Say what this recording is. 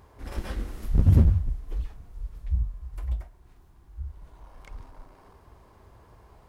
trying to set-up my recorder to use as a mic but got a ton of feedback instead.